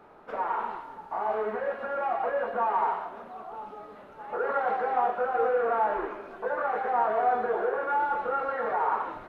Recording made as I walked through the weekly Thursday market in Orgiva, Andalucia, Spain.
Recorded on Minidisc with a Stereo Mic